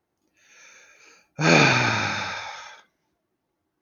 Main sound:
sigh